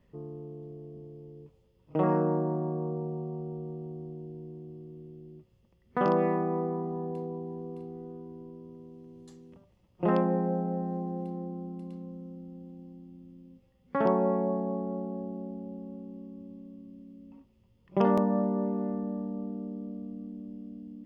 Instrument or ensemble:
electric guitar